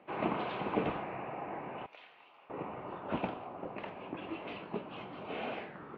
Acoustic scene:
residential area